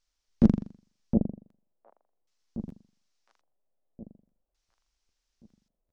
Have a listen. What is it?
Tonic Low Frequency Short Sound FX
This is a short low frequency sound effect sample. It was created using the electronic VST instrument Micro Tonic from Sonic Charge. Ideal for constructing electronic drumloops...
drum, electronic